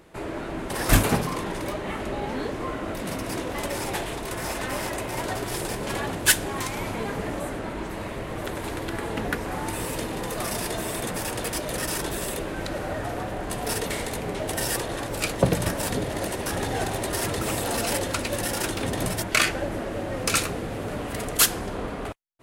Edmonton store circa July 2002
Recorded in July 2002 when I was on a trip to Edmonton, Alberta, Canada. We start near the entrance of the store where the checkout is, walk around then we finish after we again pass the checkout. You actually hear the sound of me buying something, may have been a pack of Pokémon cards or something like that. You do hear some people speaking I believe Ukrainian there, as Edmonton does have a fair-sized Ukrainian population.
I cannot remember which exact store this is in Edmonton, but it was not a Walmart or Zellers.
I dedicate this to my friend Peter who was actually born in Edmonton, and it was his parents we stayed with during our trip. R.I.P. Pete.
Note: I did edit the sound from the original tape recording as near the end a few of us including myself, my Aunt Harriet, Peter and a living friend of mine are talking for about 30 or so seconds, but I did my best to seamlessly edit so that the jump won't be obvious.
2000s, 90s, alberta, canada, cash, cash-register, checkout, department-store, edmonton, electronic, printer, printing, retail, retro, shop, shopping, store, supermarket